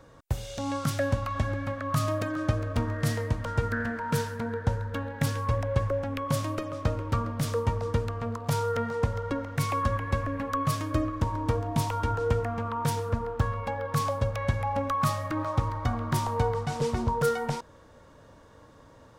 Technology - Upbeat Loop
A upbeat loop that is fun to listen to.
joy, happy, loop, techno